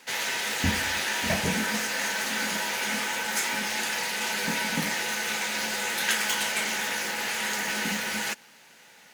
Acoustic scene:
restroom